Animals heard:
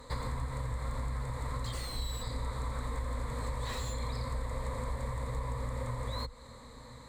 Common Grackle, Eastern Phoebe